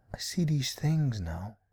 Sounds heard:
male speech and man speaking, speech, human voice